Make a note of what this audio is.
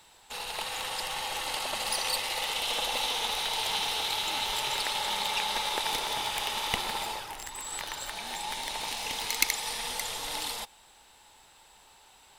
Field-recording of a remote controled miniature bulldozer scooping sand at a playground.
Recorded with Zoom H1
machine, electric, motor, controled, remote, Buldozer, engine, minuature